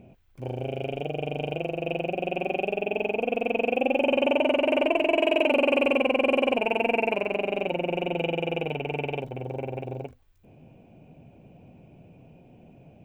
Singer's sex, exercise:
male, scales